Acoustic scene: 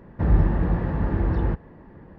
car